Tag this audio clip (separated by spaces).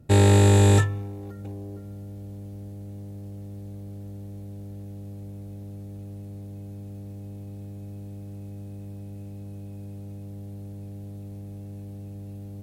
buzz drone faulty fluorescent hum light starter turnon